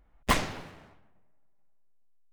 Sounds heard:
gunshot and gunfire, explosion